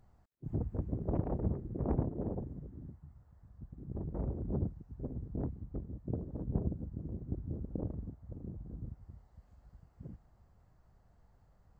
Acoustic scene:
residential area